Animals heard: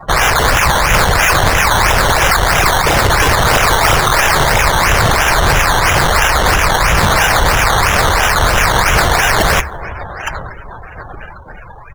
Red-faced Crombec